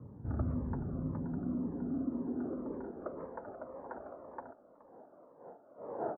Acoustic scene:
car